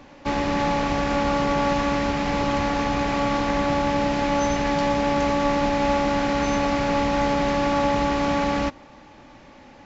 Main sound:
fan